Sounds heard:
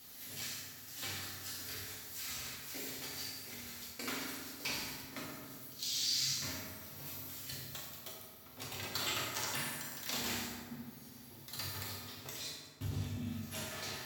footsteps, window open close